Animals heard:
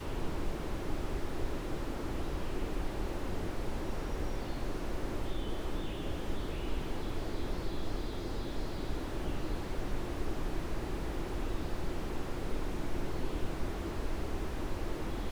Black-throated Green Warbler, Ovenbird, Red-eyed Vireo, Scarlet Tanager